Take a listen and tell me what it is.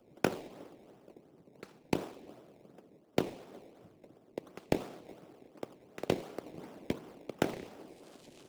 Fireworks Crackle
Audio was recorded on ZOOM H5 with X-Y stereo microphone. The sound contains a lot of explosions of fireworks for the New Year
bang, CZ, Czech, New